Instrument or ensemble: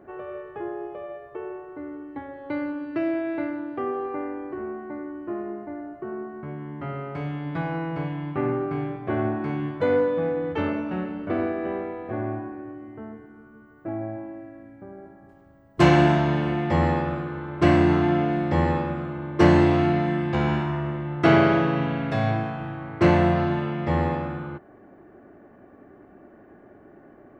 solo piano